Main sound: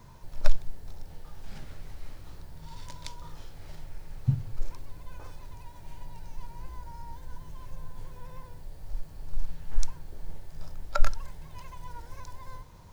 mosquito